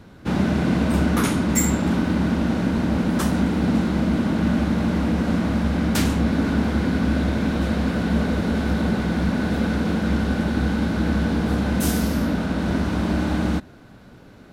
[004] from Balestrate to Castellammare del Golfo (Trapani)
date: 2011, 29th Dec.
time: 08:15 PM
place: Balestrate; Castellammare del Golfo (Trapani)
description: Last quiet part of the journey, first to get off the train
palermo, train, noise